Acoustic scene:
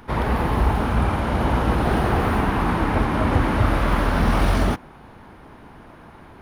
street